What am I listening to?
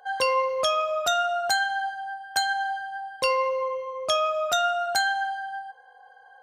trap bell loop
one of my favorite bell loops i've made.
139bpm in the scale of c natural minor
loop, 139bpm, bell, hip-hop, trap, bells